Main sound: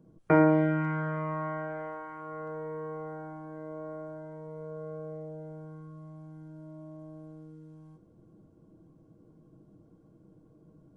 piano